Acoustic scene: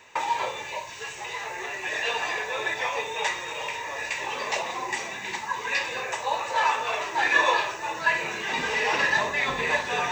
restaurant